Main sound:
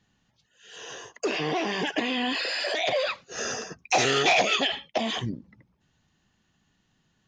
cough